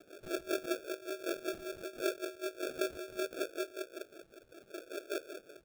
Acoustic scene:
car